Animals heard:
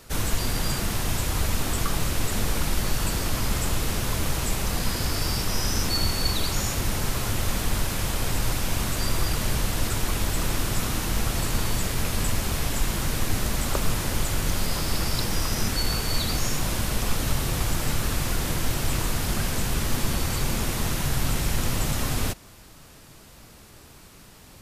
Black-throated Green Warbler